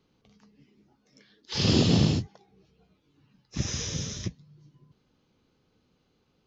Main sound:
sniff